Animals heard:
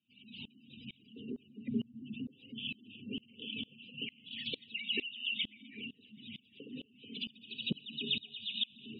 Common Bulbul, Mariqua Sunbird, White-browed Sparrow-Weaver